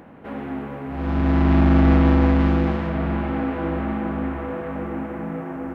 Pulsing Analog Drone
Pulsing drone sound i made on a my Behringer Model D analog synthesizer, recorded with some reverb and delay effects in Ableton Live. Some processing was done later in Adobe Audition to finalize this sound.
Ambient, Close, Drone, Metallic, analog, oscillator